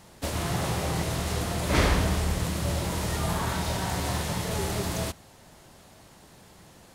Santa Clara thunderstorm party
I took this recording from my room in a beautiful casa on the main square in Santa Clara. It was warm and not windy so I could keep the windows open during the storm, and eavesdrop on this little party, which seemed to warm up as the storm did.